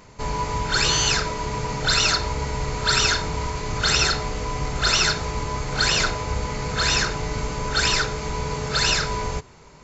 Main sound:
slide rail